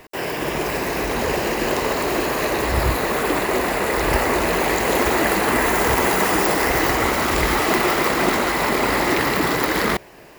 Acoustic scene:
park